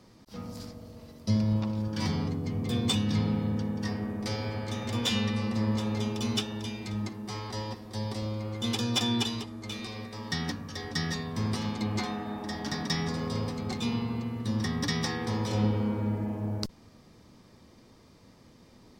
Guitar Strings (1)
acoustics, Guitar, Strings